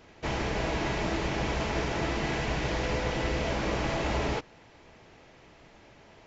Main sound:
fan